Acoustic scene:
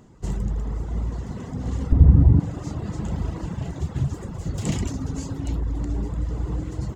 bus